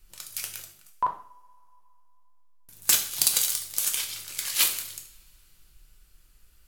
Peeling Onion
pack, catering, mcdonalds, stereo, ambience, food, fast, restraunt, field-recording